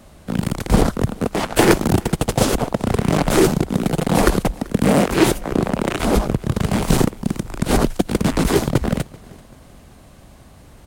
fotsteg på hård snö 8
Footsteps in hard snow. Recorded with Zoom H4.